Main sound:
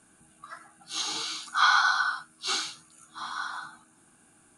sniff